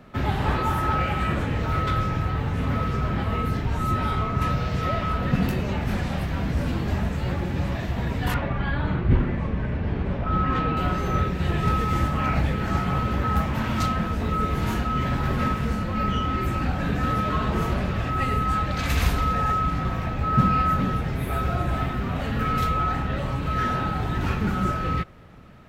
Coffee Shop Chatter
Busy college campus coffee shop, includes drinks being called out, nondescript conversations, construction noises.
Recorded on a Samsung Galaxy S8.
chatting, noise, field-recording, voices, crowd, people, shop, chat, cafe, talking, chatter, coffee, restaurant, ambiance, construction, conversation